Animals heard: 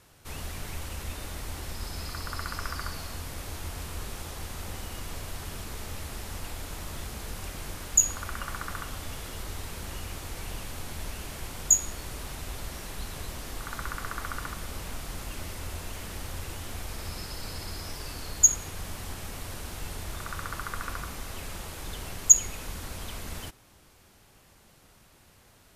Black-headed Grosbeak, Northern Flicker, Orange-crowned Warbler, Pacific-slope Flycatcher